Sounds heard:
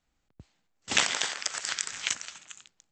crumpling and crinkling